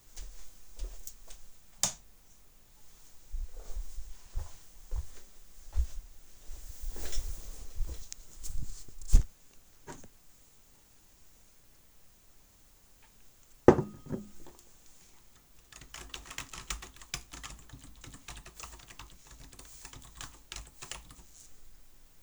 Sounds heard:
cutlery dishes, footsteps, keyboard typing, light switch